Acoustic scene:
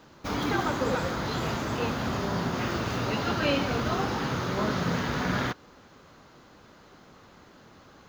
park